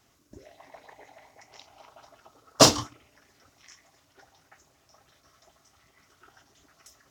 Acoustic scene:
kitchen